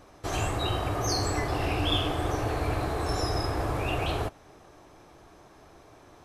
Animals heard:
Gray Catbird